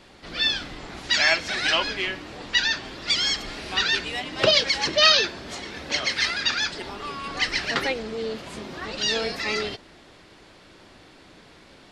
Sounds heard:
gull and seagull, bird, wild animals, animal